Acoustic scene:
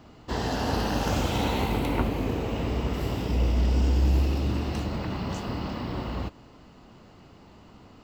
street